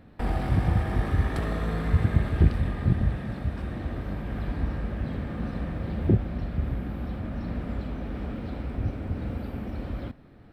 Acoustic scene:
residential area